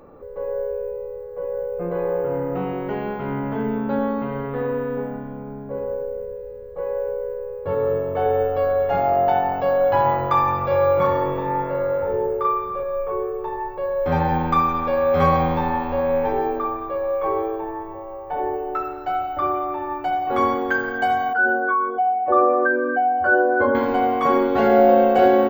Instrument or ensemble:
solo piano